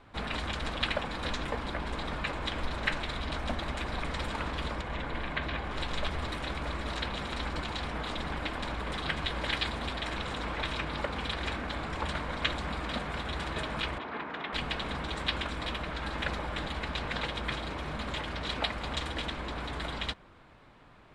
Rain during the night ambiance.